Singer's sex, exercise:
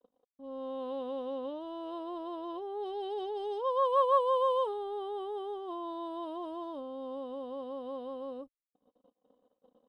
female, arpeggios